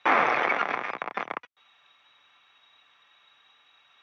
Please refer to the first sample in the sample pack for a description of how the samples were created.I went back to the first sound obtained from the amp with no other effects or processing.The digital glitch type of sound was asking to be put through a bitcrusher plug-in...So here it is.